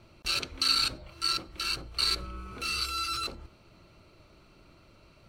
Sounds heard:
printer, mechanisms